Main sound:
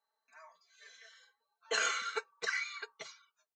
cough